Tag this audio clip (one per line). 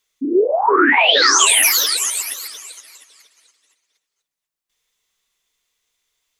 filter
straight-forward
abstract
sci-fi
simple
cosmic
space
fx
sweep
delay
effect
cliche
sound
eq
design